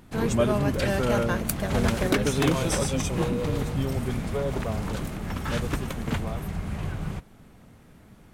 airplane int cabin light calm movement settling preparing for takeoff Montreal, Canada
airplane, cabin, calm, int, light, movement, preparing, settling, takeoff